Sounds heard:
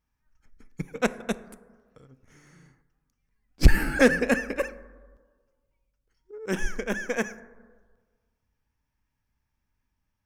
laughter, human voice